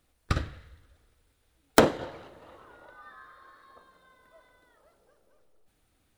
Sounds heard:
fireworks, explosion